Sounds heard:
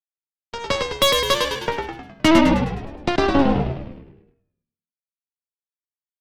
guitar, plucked string instrument, musical instrument, music